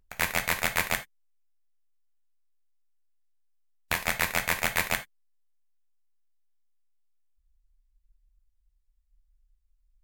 A short electronic noise loosely based on a frog croaking in the yard.